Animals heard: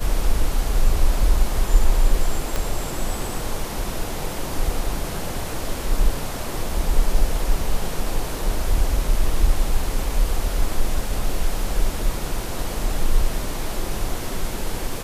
Golden-crowned Kinglet